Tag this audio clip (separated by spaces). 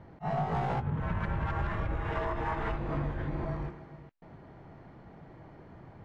game metallic transformer abstract moves morph glitch transition organic drone dark transformation futuristic hit impact opening woosh destruction cinematic